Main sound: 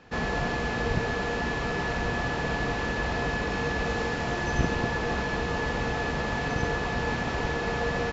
fan